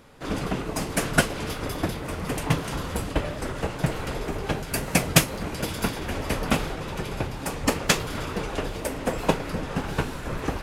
NH&IRR New Hope PA
The New Hope & Ivyland Railroad is located in New Hope, Pennsylvania, USA. Basically, it's a tourist railroad that gives visitors the experience of riding in an old fashioned train. You take a short trip out (too short in my opinion) and a short trip back to the station. Since I wanted clean sound, my wife decided to surprise me by paying for the private seats on the very back (outside) of the train. Think of old pictures of presidents waving from the rear of a moving train...that place!
So, with ZoomH4N Pro in hand, I recorded the ENTIRE trip from station to station. There's lots of good, old fashioned, clickity-clackity track in this one. A rarity these days as most tracks are now put down with out breaks for miles at a time.
Christopher
train, ambient, general-noise, tone, tailroad, surroundings, environment, sound, train-tracks, background-sound, atmos, background, atmospheric, atmo, ambience, general-sounds, experience, soundscape, field-recording, train-whistle, atmosphere, sound-scape, train-crossing, ambiance